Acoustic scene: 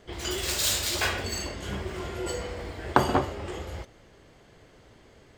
restaurant